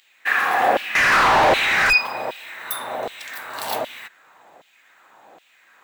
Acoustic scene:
elevator